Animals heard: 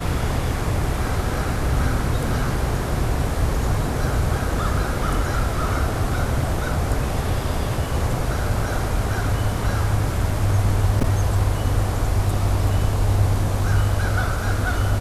American Crow